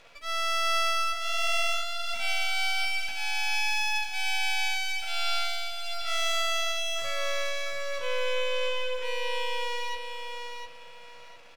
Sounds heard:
bowed string instrument, musical instrument, music